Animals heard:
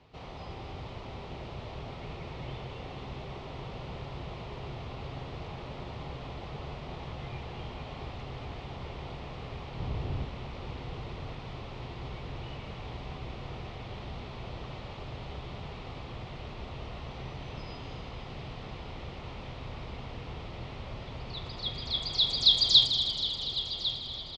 Black-throated Green Warbler, Ovenbird, Swainson's Thrush